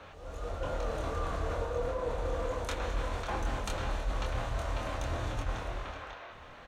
Wind and fire
Windy day in Tuscany, I recorded the blowing wind and the bouncing fireplace.
Raw recording with phone and editing with garageband
LPC